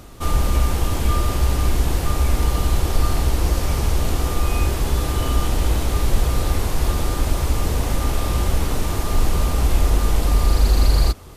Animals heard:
Hermit Thrush, Pine Warbler